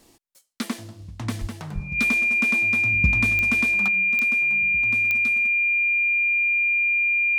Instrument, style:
drum kit, rock